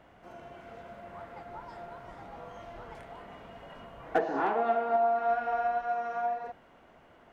Call to Prayer, Old Dehli
The call to evening prayer as heard at the exquisite Mughal 17th century Jama Masjid mosque in the heart of old Delhi, India.
mini-disc
Adhan, Azan, call-to-prayer, Delhi, field-recording, holy, India, Islam, Jama, Masjid, Mecca, mosque, muezzin, Mughal, Muslim, old, pray, prayer, religion, salah